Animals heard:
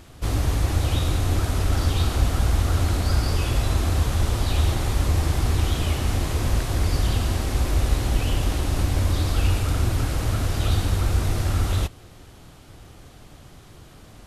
Red-eyed Vireo